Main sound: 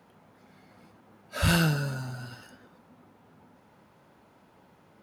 sigh